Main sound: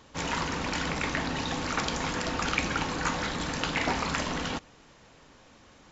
pump